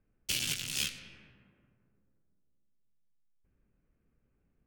Sparky sounds made from industrial cellotape on a glass pane. Quick, to the point sparky sound for all your dysfunctional sound engineering needs.